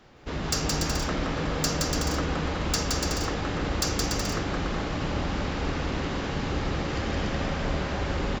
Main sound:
valve